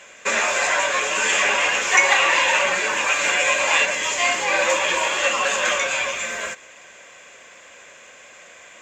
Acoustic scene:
crowded indoor